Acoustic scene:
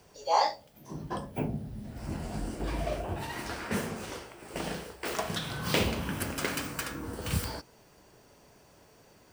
elevator